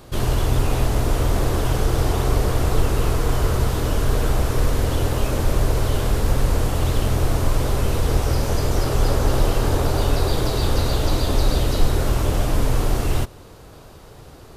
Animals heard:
Nashville Warbler, Ovenbird, Red-eyed Vireo, Scarlet Tanager